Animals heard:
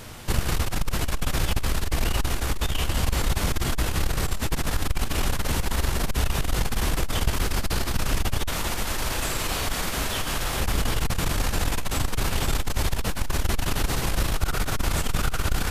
American Crow, Blackburnian Warbler, Eastern Wood pewee, Red-eyed Vireo, Scarlet Tanager